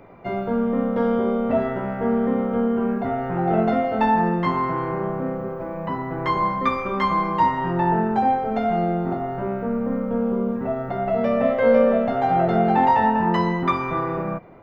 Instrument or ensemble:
solo piano